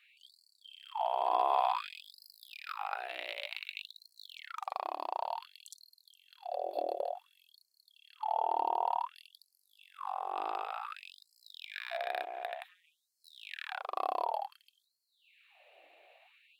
Growly 8b 120bpm
growly gnarly loop